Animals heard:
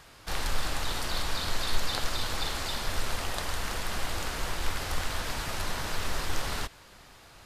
Ovenbird